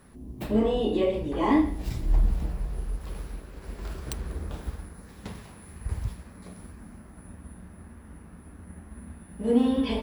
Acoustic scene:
elevator